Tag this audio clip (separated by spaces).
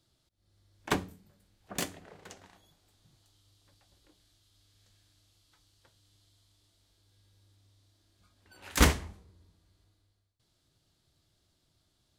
opening closing doors train open shut close door slam